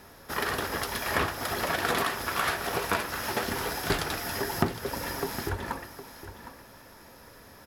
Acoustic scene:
kitchen